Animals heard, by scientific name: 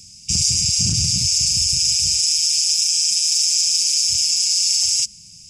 Cicada barbara